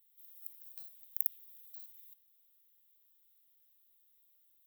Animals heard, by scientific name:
Isophya camptoxypha